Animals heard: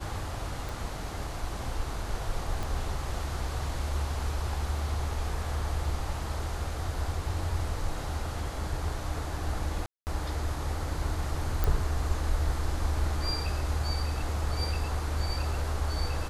Blue Jay